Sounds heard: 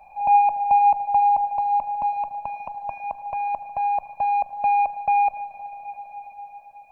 alarm